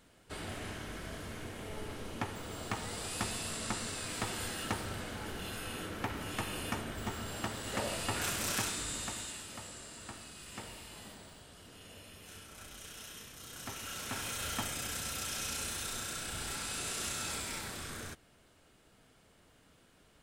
Originally put together for an audio drama for Misfit's Audio to replicate the sounds of construction taking place beneath ground level, hence the reverb.
There is also a version in the same pack without the reverb.